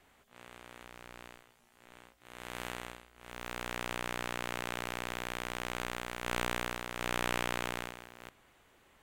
Recording direct to drive and slightly processed with Cool Edit 96 using an old telephone pickup used for recording phone calls. When placed near a source of electromagnetic radiation it produces sound. Moving around my PC monitor.
interference, monitor, pickup